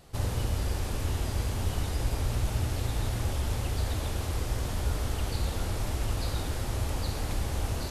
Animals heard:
American Goldfinch